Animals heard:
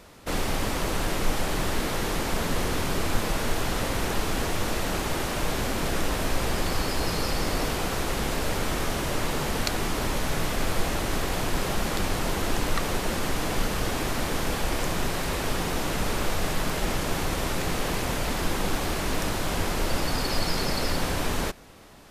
Yellow-rumped Warbler